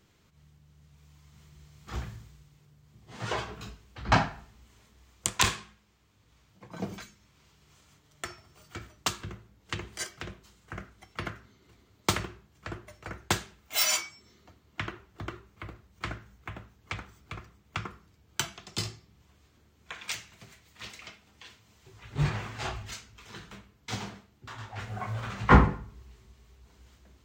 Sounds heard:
cutlery dishes, wardrobe drawer open close